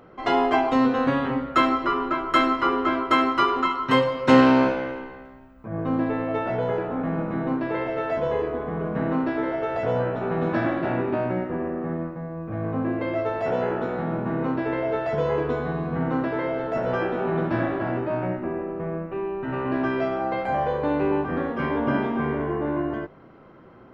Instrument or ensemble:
solo piano